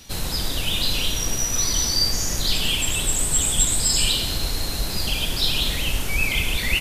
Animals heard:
Black-and-white Warbler, Black-throated Green Warbler, Dark-eyed Junco, Red-eyed Vireo, Rose-breasted Grosbeak